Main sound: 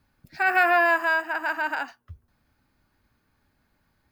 laughter